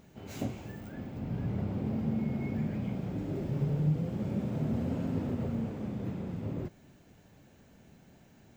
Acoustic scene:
bus